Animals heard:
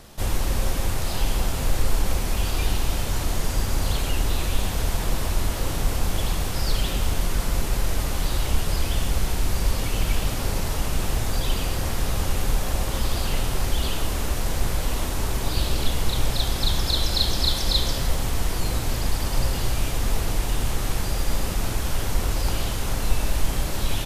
Ovenbird, Red-eyed Vireo